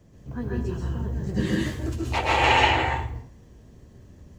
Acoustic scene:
cafe